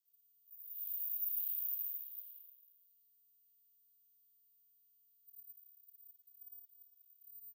long wispy woosh3
01.24.17: Long slowed-down woosh for motion design with a lessened low-end.
attack, high, light, long, motion, move, moving, swing, swish, swoosh, whip, whoosh, wispy, woosh